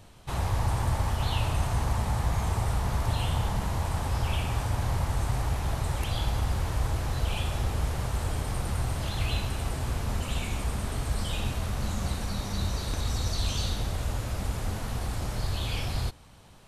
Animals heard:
Ovenbird, Red-eyed Vireo